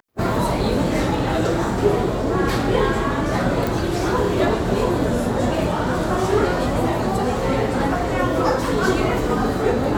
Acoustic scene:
crowded indoor